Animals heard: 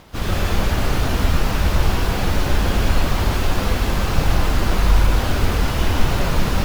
Blue Jay, Hermit Thrush